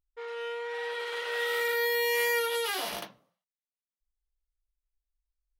door squeaking 02
door squeaking. Horror suspence like squeak
door, suspense, foley, wood, squeaky, open, horror, soundeffect, squeak, creak, thriller